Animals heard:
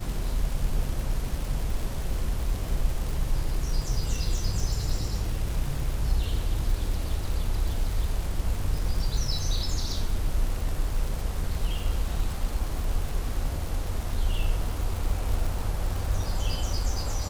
Canada Warbler, Nashville Warbler, Ovenbird, Red-eyed Vireo